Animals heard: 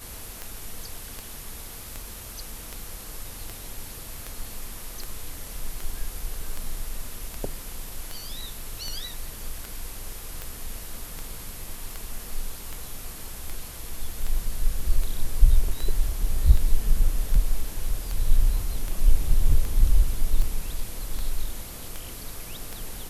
Eurasian Skylark, Hawaii Amakihi, House Finch